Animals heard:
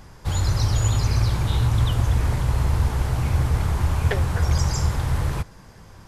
Chestnut-sided Warbler, Common Yellowthroat, Song Sparrow